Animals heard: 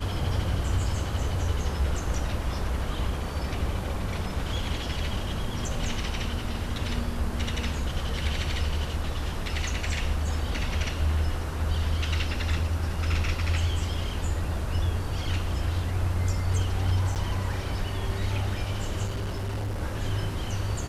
Crimson-fronted Parakeet, Ringed Kingfisher